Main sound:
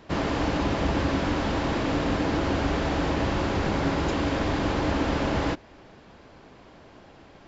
fan